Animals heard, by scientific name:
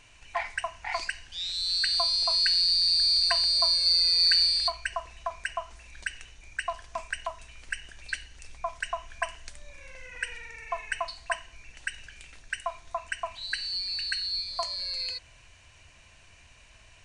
Boana raniceps, Dendropsophus nanus, Elachistocleis matogrosso, Leptodactylus podicipinus, Physalaemus albonotatus, Physalaemus nattereri